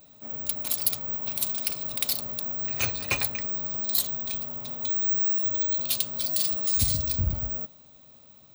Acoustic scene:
kitchen